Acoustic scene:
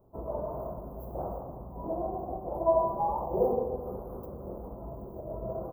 elevator